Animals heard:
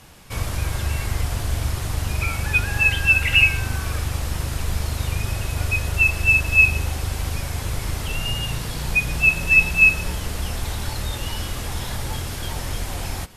Sulphur-breasted Bushshrike